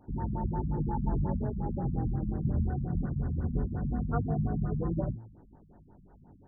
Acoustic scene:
subway